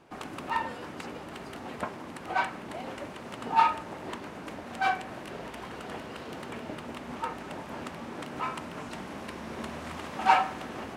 Screeching subway entrance escalator. You also hear the handle moving. Made me think of sounds in an abandoned industrial site. This is late night so not many people around anymore. Recorded with a Nagra Ares-M and the Nagra NM-MICS-II stereo mic.